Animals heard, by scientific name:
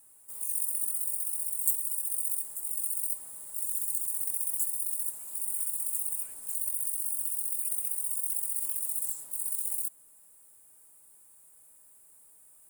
Tettigonia viridissima